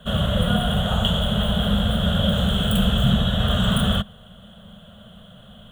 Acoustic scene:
subway station